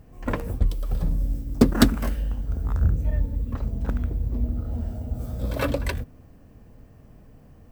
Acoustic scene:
car